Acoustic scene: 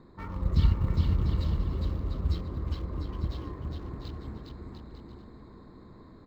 park